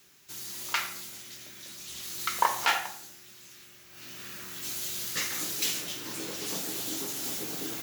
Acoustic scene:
restroom